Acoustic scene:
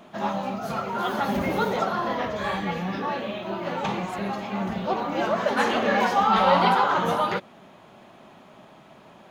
crowded indoor